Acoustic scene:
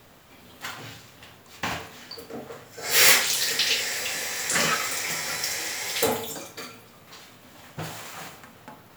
restroom